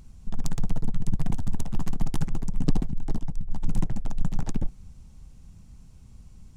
thrashing rubling bubble tea balls
shaking smacking bubbletea balls in empty pot
thrashing, low, shaking, fish, rumble